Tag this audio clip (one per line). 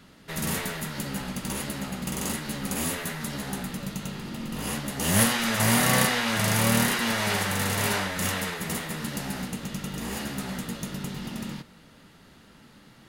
kick
idling
start
motorbike